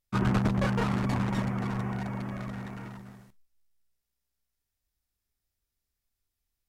Casio CA110 circuit bent and fed into mic input on Mac. Trimmed with Audacity. No effects.